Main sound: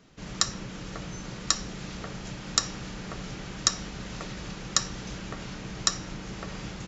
valve